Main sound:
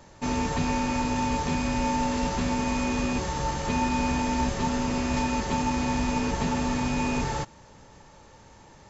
slide rail